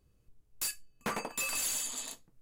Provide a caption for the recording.
clack-clunk
Dropped and threw some 3.5" hard disk platters in various ways.
Short clack then impact and wobble
clack, impact, metallic